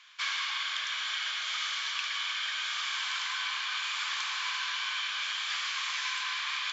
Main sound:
pump